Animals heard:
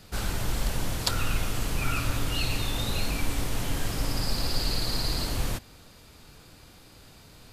American Crow, Eastern Wood pewee, Pine Warbler